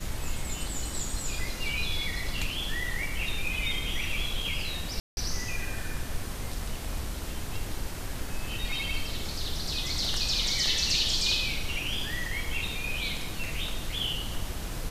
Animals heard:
Black-and-white Warbler, Black-throated Blue Warbler, Black-throated Green Warbler, Ovenbird, Red-breasted Nuthatch, Rose-breasted Grosbeak, Scarlet Tanager, Wood Thrush